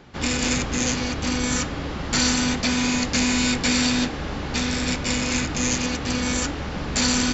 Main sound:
slide rail